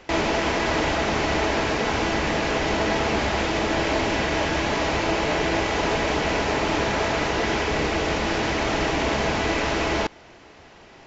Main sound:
fan